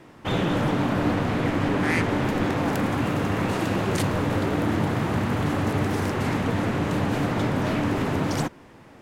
Under the Eiffel tower in Paris : tourists and ducks recorded on DAT (Tascam DAP-1) with a Rode NT4 by G de Courtivron.